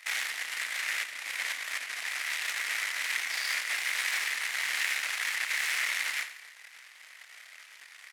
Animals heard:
Red-winged Blackbird